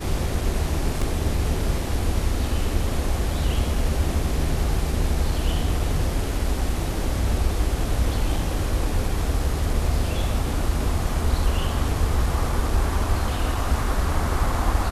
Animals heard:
Red-eyed Vireo